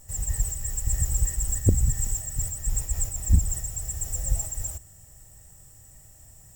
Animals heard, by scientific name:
Neocurtilla hexadactyla